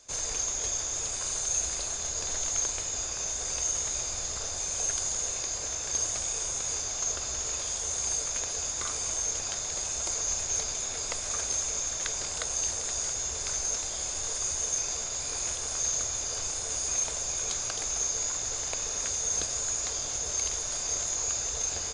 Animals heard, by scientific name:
Phyllomedusa distincta